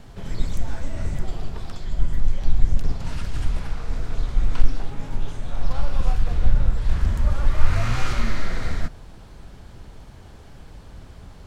Pier na 25
Longitude: - 38.96345258
Latitude: - 12.60617109
Elevação: 5 m
Local: Pier
Bairro: Centro
Data: 10\06\16
Hora: 10:02
Descrição: Carros passando na rua, oficina de motos e agua
Gravador: Sony D50
Tags (palavras-chave): cachoeira Pier Agua e Oficina
Duração: 01:45
Autor: Gilmário e Wesley
25, brasil, cachoeira, cars, motor, pier, water